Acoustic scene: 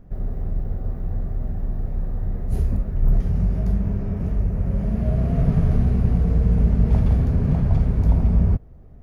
bus